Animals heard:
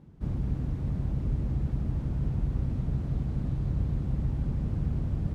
Ovenbird